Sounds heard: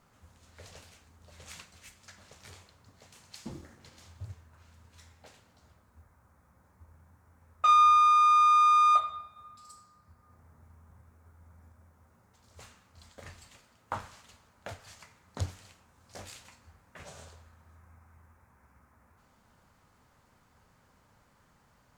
bell ringing, footsteps